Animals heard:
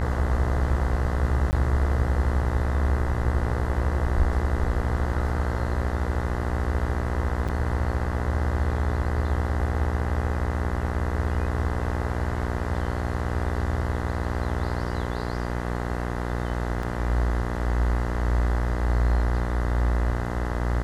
Black-capped Chickadee, Common Yellowthroat